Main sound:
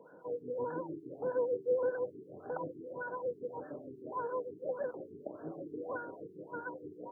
mosquito